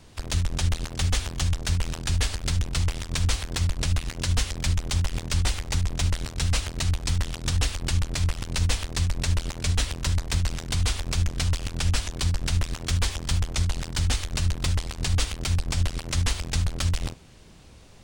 Distorted, broken, analogue loop, monotribe [111 BPM] BUSY
Dug up from an old project.
Korg Monotribe groovebox processed by a Doepfer A-189-1 Bit Modifier, a lowpass- and a highpass-filter.
Recorded using NI Maschine.
11.10.2013
It's always nice to hear what projects you use these sounds for.
broken, groovebox, processed, drum-loop, analogue, driven, electronic, drum, rhythmic, analog, loop